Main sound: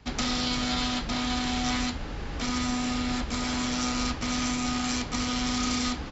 slide rail